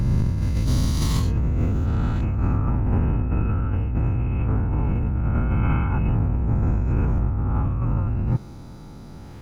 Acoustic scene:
car